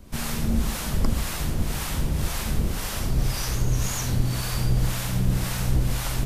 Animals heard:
Black-throated Green Warbler, Northern Parula